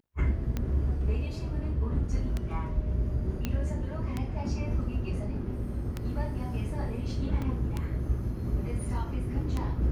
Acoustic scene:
subway